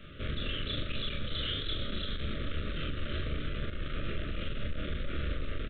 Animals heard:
Black-throated Green Warbler, Ovenbird, Red-eyed Vireo